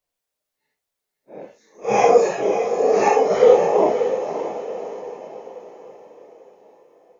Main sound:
cough